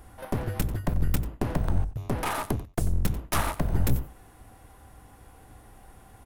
LoWPass EqUalS 11111
SIck BEats from The block -
Sliced and Processed breaks beats and sick rythms for IDM glitch and downtempo tracks Breakbeat and Electronica. Made with battery and a slicer and a load of vst's. Tempos from 90 - 185 BPM Totally Loopable! Break those rythms down girls! (and boys!) Oh I love the ACID jazZ and the DruNks. THey RuLe!